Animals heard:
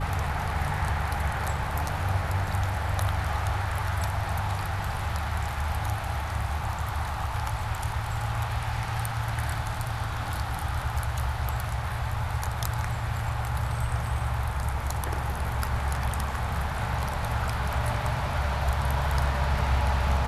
Tufted Titmouse, unidentified bird